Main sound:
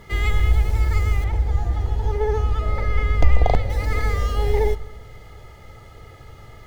mosquito